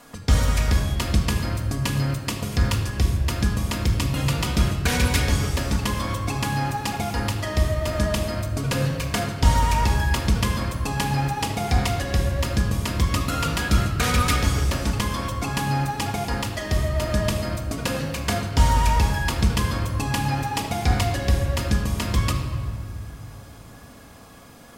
very lush and swag loop
90s, 8-bit, chip, video-game, jazzy, vgm, loop, fusion, retro, chiptune